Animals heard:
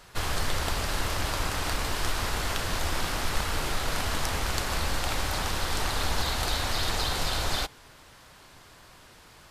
Ovenbird